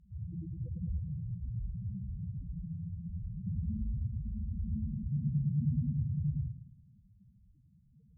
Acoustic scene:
bus